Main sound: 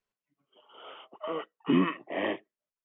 throat clearing